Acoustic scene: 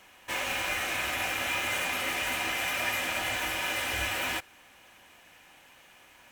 restroom